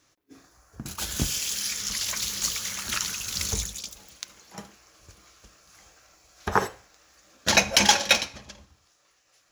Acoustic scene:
kitchen